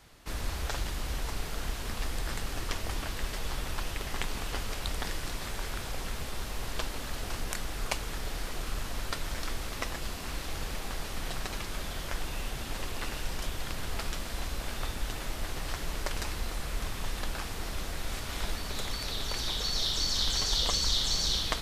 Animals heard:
Ovenbird, Scarlet Tanager